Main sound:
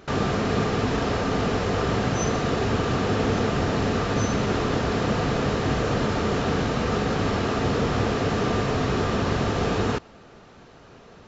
fan